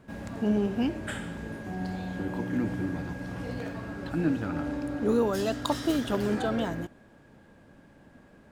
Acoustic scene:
crowded indoor